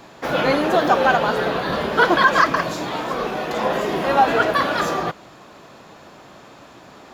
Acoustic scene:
restaurant